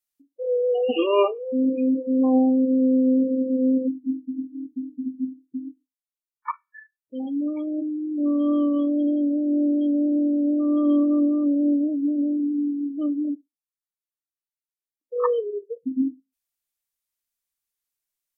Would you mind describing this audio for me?
fakeglitched voice
very high male voice singing with glitch-style feedback and overlay sounds